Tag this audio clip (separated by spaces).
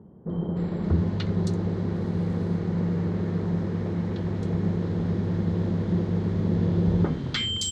kitchen noise